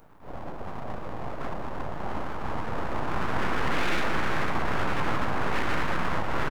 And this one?
ARP Odyssey wind
ARP Odyssey rushing wind sound, created with noise generator and filter resonance.
analog, ARP, noise, Odyssey, synth, synthesizer, wind